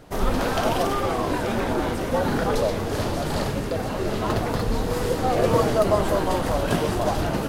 Duesseldorf main station, Germany / Düsseldorf Hauptbahnhof atmo
Inside Duesseldorf main station. People passing by, talking.
Recorded with a Zoom H1.
Im Innenbereich am Düsseldorf Hauptbahnhof. Menschen laufen und reden.
general-noise, Duesseldorf, field-recording, station, ambient, main, atmo, Hauptbahnhof, ambience, people, ambiance